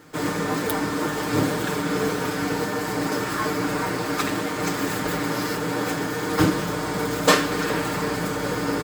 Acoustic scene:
cafe